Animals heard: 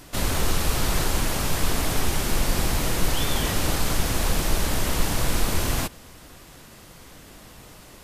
Eastern Wood pewee